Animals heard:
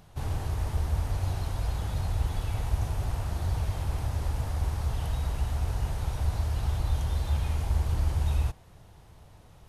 Red-eyed Vireo, Veery